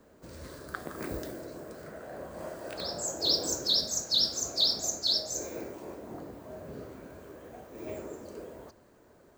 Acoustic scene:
park